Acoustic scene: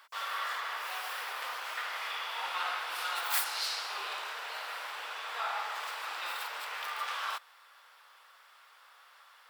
subway station